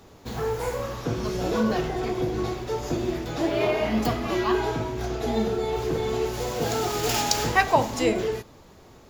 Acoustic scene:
cafe